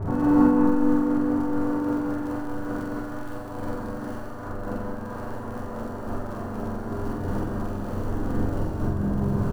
yamaha Bm
More chords recorded with Behringer B1 mic through UBBO2 in my noisy "dining room". File name indicates pitch and chord.
chord, minor, acoustic, guitar, yamaha, multisample